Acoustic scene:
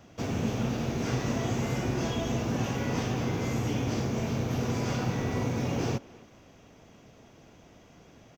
crowded indoor